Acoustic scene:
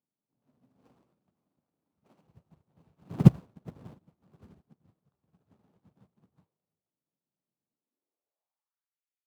elevator